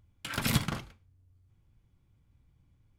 kitchen utensils 06
rummaging through a kitchen drawer
recorded on 16 September 2009 using a Zoom H4 recorder
cutlery, kitchen, rummaging, silverware